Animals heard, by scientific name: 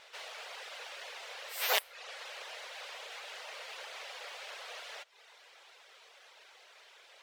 Poecilimon hoelzeli